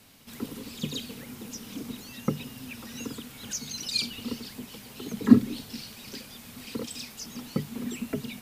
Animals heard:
Rüppell's Starling